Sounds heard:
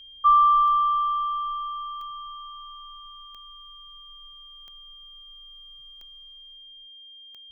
keyboard (musical), musical instrument, music